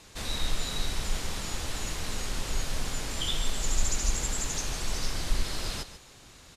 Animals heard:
Golden-crowned Kinglet, Mountain Chickadee, Western Tanager, Yellow-rumped Warbler